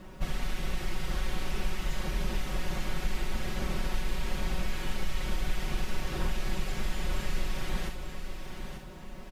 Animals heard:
Golden-crowned Kinglet